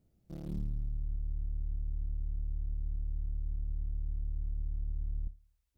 TX81z Home Base D1
This is a raw wave multi-sample created with a Yamaha TX81z FM synthesizer. It is a dirty sort of bass sound which is gritty at the start and gets rounder at the end. The file is looped correctly so it will play in your favorite sampler/sample player. The filename contains which root note it should be assigned to. This is primarily a bass sound with notes from C1 to D2.